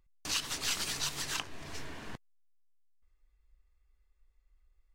Limpiando vidrio
Sonido deun vidrio fregando con papel para FOLEY
papel, espejo, Vidrio, limpiando